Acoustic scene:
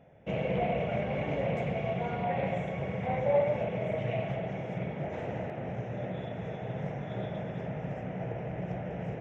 subway station